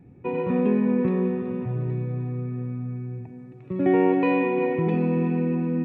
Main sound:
guitar